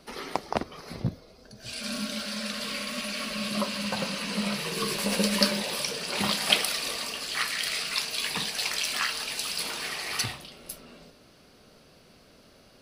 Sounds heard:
running water, toilet flushing